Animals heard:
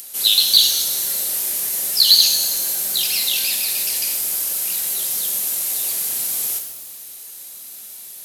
Eurasian Skylark, Hawaii Amakihi